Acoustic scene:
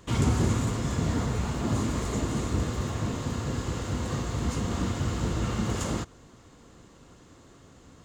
subway